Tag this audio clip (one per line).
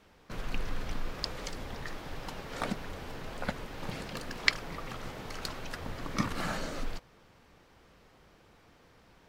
mud
iruya
squeal
argentina
bubbles
grunt
pee
salta
field-recording
pig